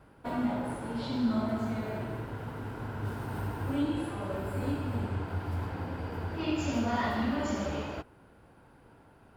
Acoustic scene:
subway station